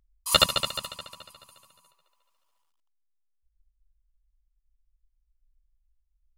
Metal Drops 2
Tweaked percussion and cymbal sounds combined with synths and effects.
Abstract, Dripping, Drops, Metal, Metallic, Percussion, Sound-Effect